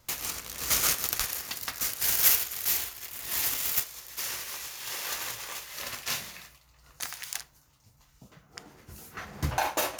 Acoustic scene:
kitchen